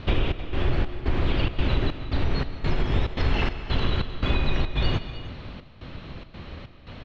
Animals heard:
Eastern Wood pewee, Red-eyed Vireo, Winter Wren